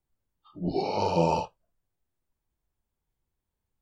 Zombie Attack 1
sound of an attacking zombie